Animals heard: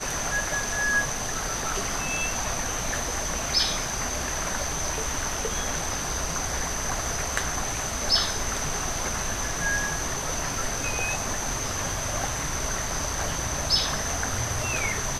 unidentified bird